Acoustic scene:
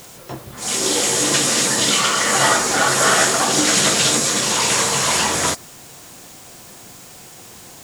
kitchen